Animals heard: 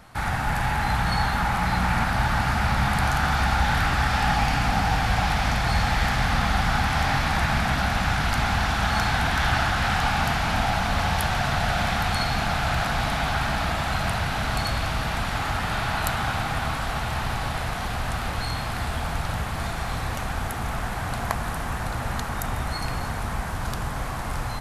Blue Jay